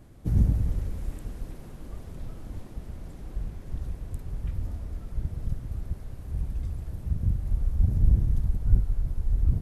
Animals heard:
Canada Goose